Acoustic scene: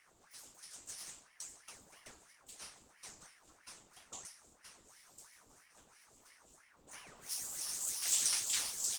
restroom